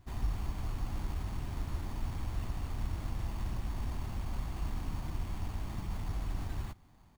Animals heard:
American Goldfinch